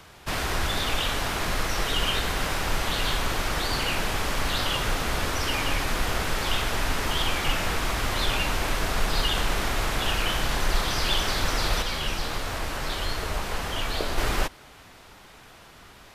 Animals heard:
Ovenbird, Red-eyed Vireo